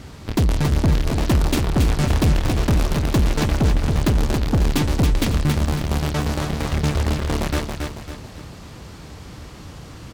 Synth Arpeggio 01
Arpeggio Loop.
Created using my own VSTi plug-ins